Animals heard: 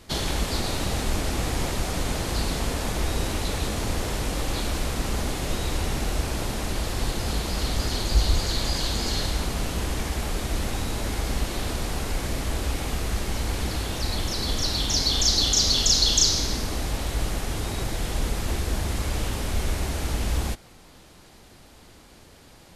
Eastern Wood-Pewee, Ovenbird, unidentified bird